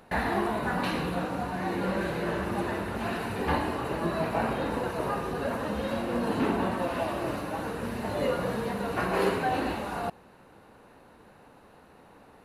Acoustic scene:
cafe